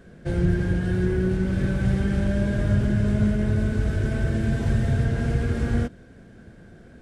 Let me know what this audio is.
train with one stop and ends in train station, and walk out from train